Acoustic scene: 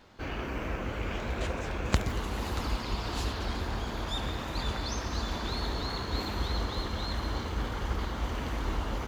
park